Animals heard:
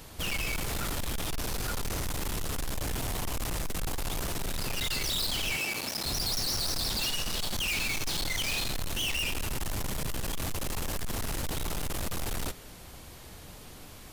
American Crow, American Robin, Eastern Wood pewee, Mourning Warbler, Ovenbird, Red-eyed Vireo, Yellow-rumped Warbler